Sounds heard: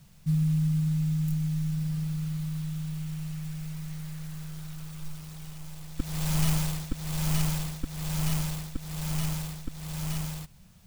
piano, keyboard (musical), musical instrument, music